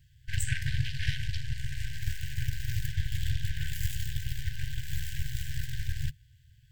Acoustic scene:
subway